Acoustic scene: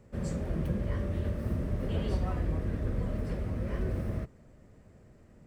subway